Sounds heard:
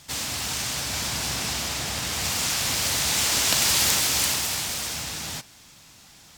wind